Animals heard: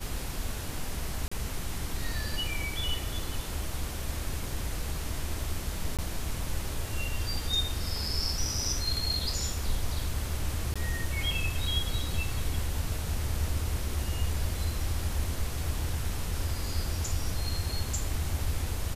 Black-throated Green Warbler, Hermit Thrush, Ovenbird